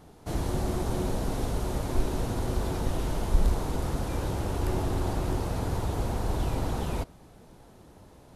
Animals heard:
Northern Cardinal